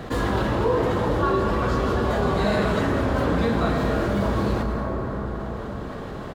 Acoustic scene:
cafe